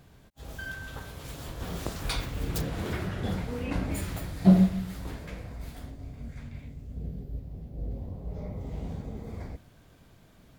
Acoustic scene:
elevator